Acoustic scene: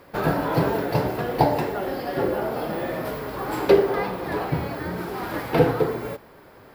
cafe